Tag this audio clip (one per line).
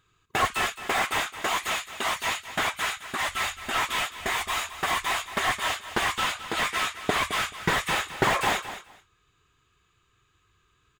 boing
bounce
pogo
spring
stick